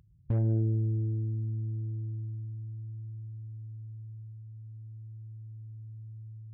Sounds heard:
bass guitar, guitar, plucked string instrument, musical instrument, music